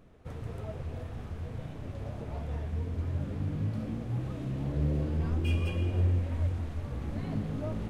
Street Santa Marta-Colombia
Recorded at a street in Santa Marta, Colombia
Colombia, Passing, Santa, Street